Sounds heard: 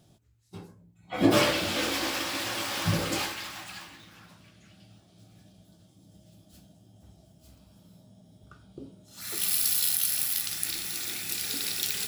running water, toilet flushing